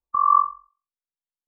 SciFi Inspect Sound, UI, or In-Game Notification 01
SciFi Inspect Sound, UI, or In-Game Notification.
If you enjoyed the sound, please STAR, COMMENT, SPREAD THE WORD!🗣 It really helps!
More content Otw!
App, beep, Bleep, blip, button, casino, click, film, game, interface, menu, movie, option, select, ui, user